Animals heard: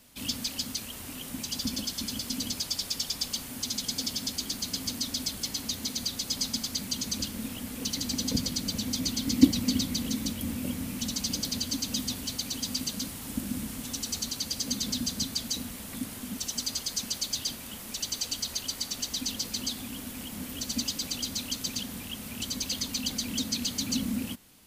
Beautiful Sunbird